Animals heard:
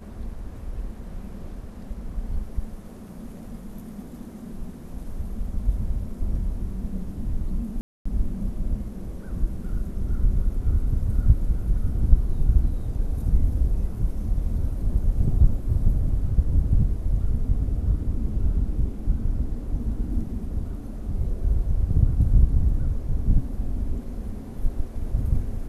American Crow